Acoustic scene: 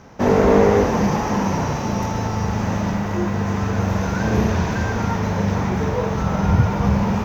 street